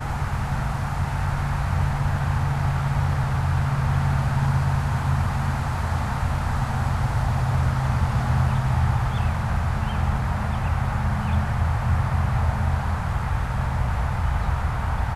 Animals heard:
American Robin